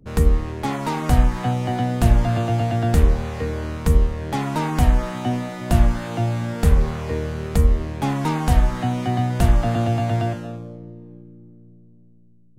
House track (intro)
This sound has the potential to be used as a great intro for a house track!
I created this using Logic Pro x 10 on an apple iMmac late 2013 27 inch model.
i made the loops from scratch myself, and the all of the sounds were sounds already installed in the DAW. I created this at home on my computer.
130-bpm, dance, music, house